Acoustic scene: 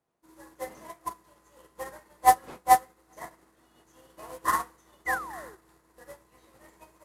subway